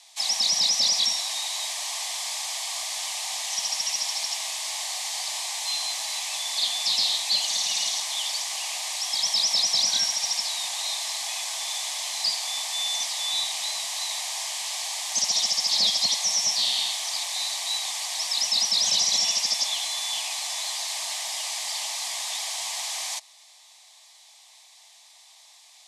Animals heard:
Fox Sparrow, Green-tailed Towhee, MacGillivray's Warbler, Mountain Chickadee, Mountain Quail, Western Tanager